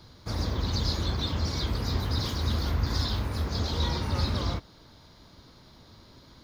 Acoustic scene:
park